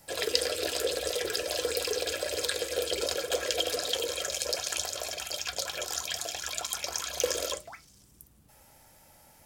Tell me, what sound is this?
Huamn-Man-Urinating-Toilet-01
I was recording a bunch of stuff in a bathroom one day and figured I might as well capture this too.
Toilet, Pee, Man, Male, Urinate, Bathroom, Human